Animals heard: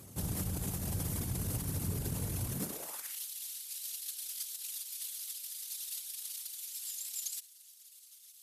Black-and-white Warbler